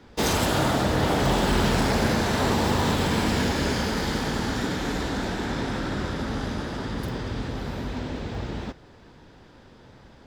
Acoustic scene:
street